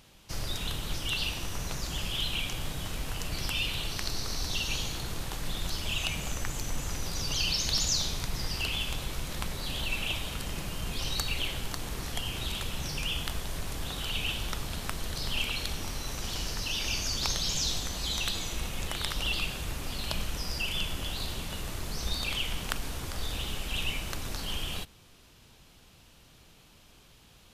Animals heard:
Black-and-white Warbler, Black-throated Blue Warbler, Chestnut-sided Warbler, Pine Warbler, Red-eyed Vireo, Veery